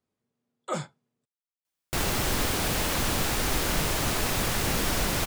A short grunt of pain.
exhale, scream, exclamation, pain, hit, grunt, yell